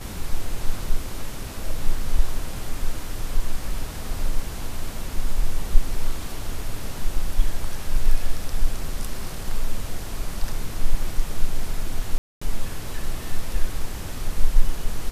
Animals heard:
Blue Jay